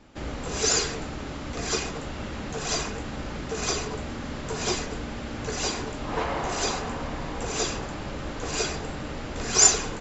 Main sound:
slide rail